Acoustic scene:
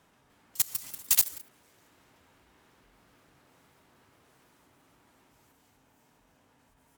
kitchen